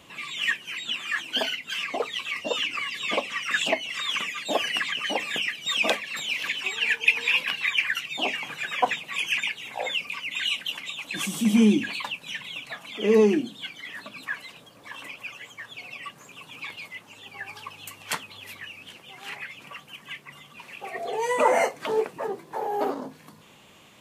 30 Chicks and 1 Hen Feeding
30x 3-week old chicks and 1 Hen just being themselves, then they get fed and all goes a little quieter for a while.
Chick, chickens, chicks, corn, countryside, eating, feeding, hen, June, rural, summer, village